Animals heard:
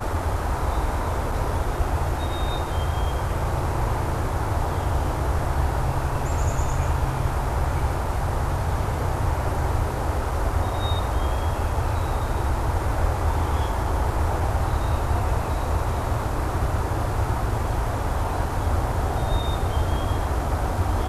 Black-capped Chickadee